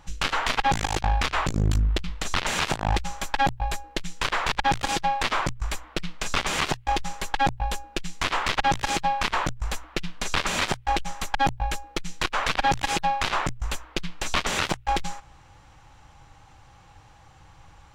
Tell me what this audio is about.
Distorted karaoke machine loop 1
Playing the yocto drum machine through a busted karaoke machine I found at a flea market. Very distorted sound, should loop perfectly, 8 bars. First loop
808, bass, beat, circuitbending, distortion, diy, drum, electronic, electronics, glitch, karaoke, lofi, loop, machine, mod, noise, percussion, yocto